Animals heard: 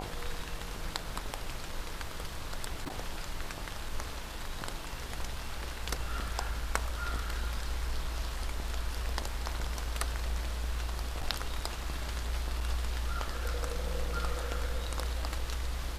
American Crow